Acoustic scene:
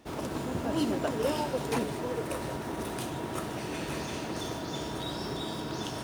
park